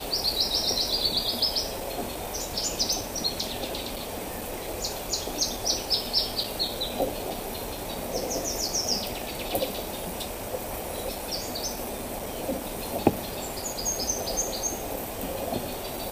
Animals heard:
Brown Woodland-Warbler